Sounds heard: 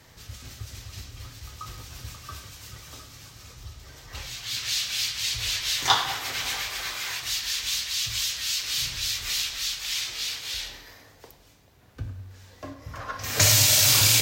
running water